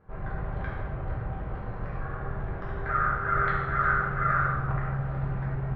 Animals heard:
American Crow, Red-bellied Woodpecker, Wood Duck